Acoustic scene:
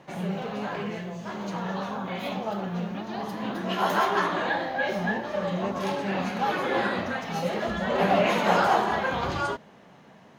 crowded indoor